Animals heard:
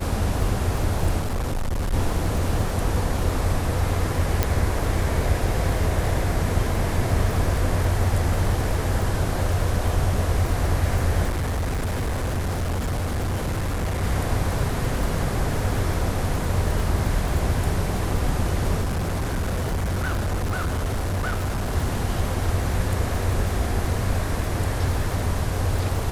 American Crow